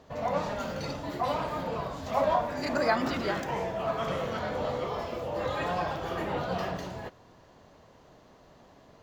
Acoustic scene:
crowded indoor